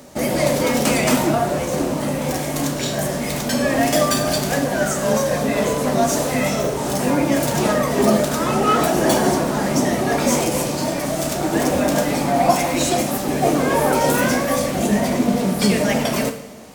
Wedding Cutting the Cake Utensils on Glasses
This was recorded at a wedding and celebration party afterward. Utensils hitting on glass and the cheer. Several hundred people talking in a very large room. The one is of with the cutting of the cake. It should be random enough to be used for most any situation where one needs ambient crowd noise. This was recorded directly from the on board mic of a full hd camera that uses Acvhd. What you are listening to was rendered off at 48hz and 16 bits.
talking, crowd, people, noise